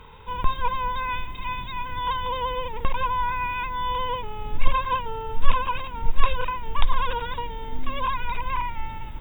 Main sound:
mosquito